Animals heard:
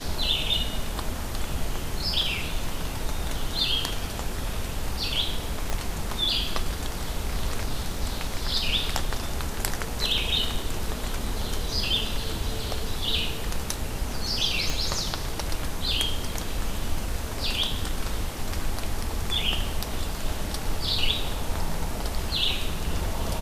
Chestnut-sided Warbler, Ovenbird, Red-eyed Vireo